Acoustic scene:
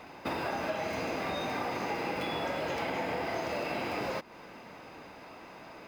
subway station